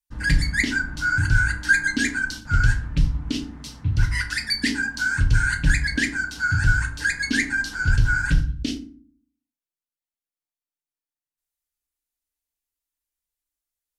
Bird Rap
This bird recording and drum work surprisingly well.
rap, bird, loop, short, hop, hip, remix